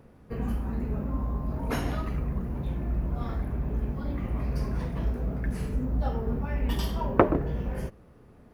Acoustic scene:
restaurant